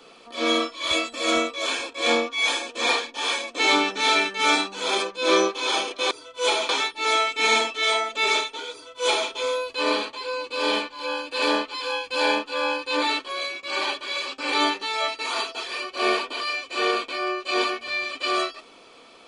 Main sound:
violin